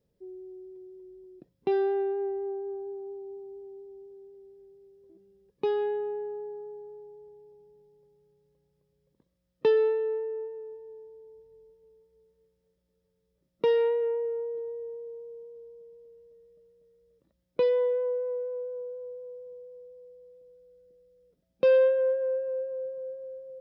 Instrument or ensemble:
electric guitar